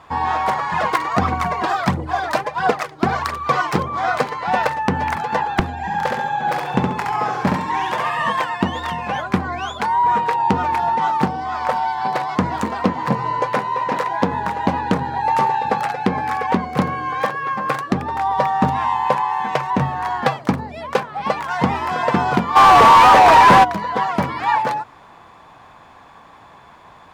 LEBANESE WEDDING Zaffeh - Haysa
Typical celebration of a Lebanese wedding